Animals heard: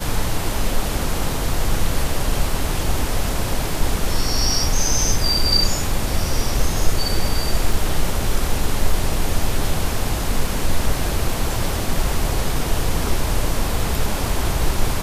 Black-throated Green Warbler